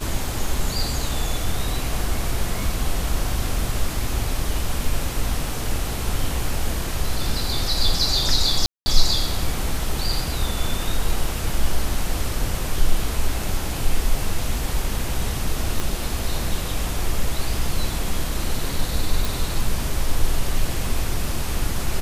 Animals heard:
Black-and-white Warbler, Eastern Wood pewee, Ovenbird, Pine Warbler